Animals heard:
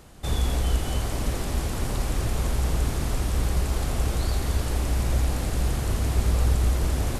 Black-capped Chickadee